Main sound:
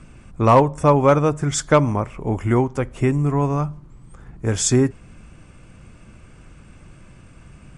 singing